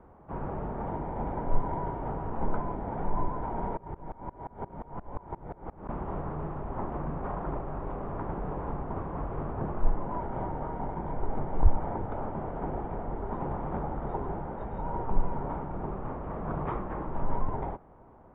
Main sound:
mosquito